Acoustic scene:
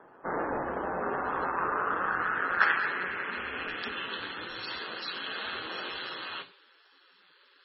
subway station